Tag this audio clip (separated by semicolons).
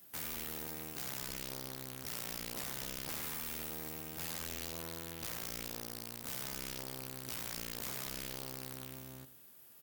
Keyboard; PSS-370; Yamaha